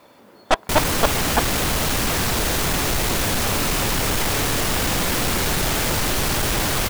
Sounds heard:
chicken and rooster, fowl, livestock and farm animals and working animals, animal